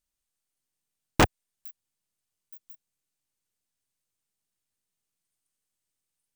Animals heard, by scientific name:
Poecilimon zimmeri